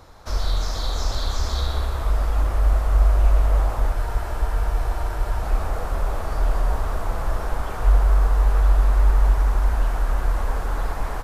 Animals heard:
Ovenbird